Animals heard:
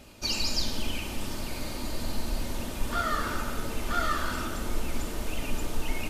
American Crow, American Robin, Chestnut-sided Warbler, Pine Warbler